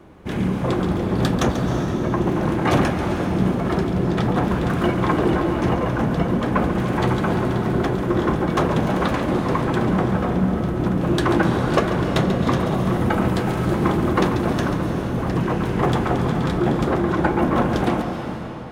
Water mill - gears and belts
These sounds come from a water mill in Golspie, Scotland. It's been built in 1863 and is still in use!
Here you can hear the gears and belts in the top floor of the mill.